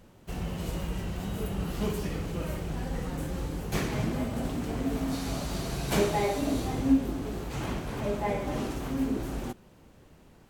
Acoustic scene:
subway station